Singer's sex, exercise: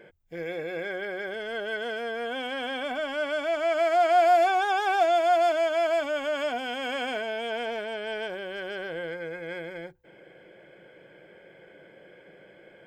male, scales